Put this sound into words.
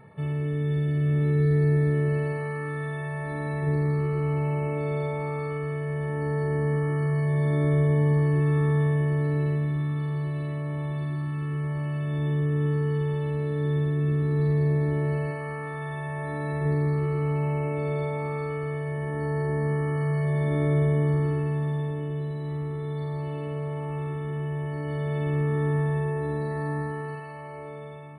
Fantastic apparition
A high pitched glowing hum with sparkles
whistle, pitch, high, magic, chime, hum, sparkle